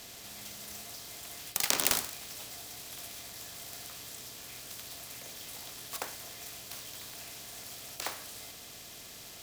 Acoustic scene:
kitchen